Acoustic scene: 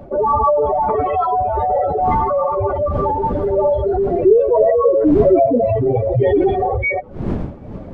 crowded indoor